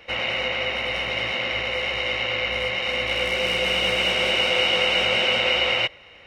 I recorded this for a college audio project by dragging a contact mic I made across a hallway wall I was walking down. I added a few unmatching delay effects and some feedback.
contact-mic, delay, noise, drone, creepy